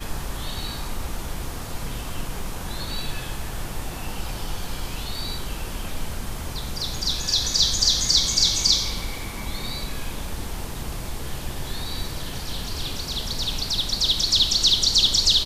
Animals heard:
Blue Jay, Hermit Thrush, Ovenbird, Pileated Woodpecker